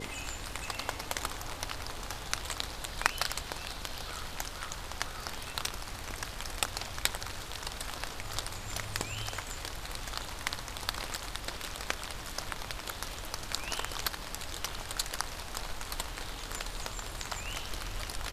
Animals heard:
American Crow, American Robin, Blackburnian Warbler, Great Crested Flycatcher, Ovenbird